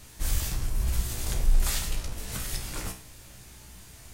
walking on grass
grass, walking